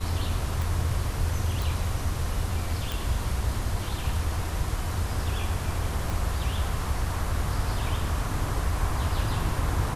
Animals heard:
Red-eyed Vireo